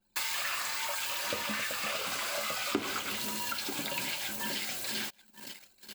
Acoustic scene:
kitchen